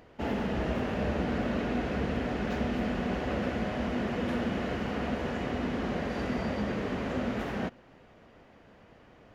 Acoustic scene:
subway station